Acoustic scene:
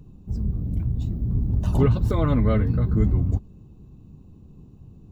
car